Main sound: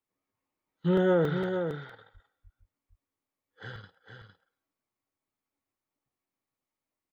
sigh